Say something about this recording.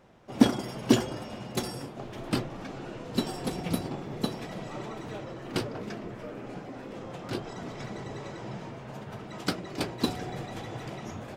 Pinball Hall Of Fame 5
Sounds from the Pinball Hall Of Fame in LAs Vegas.
arkade, game, pinball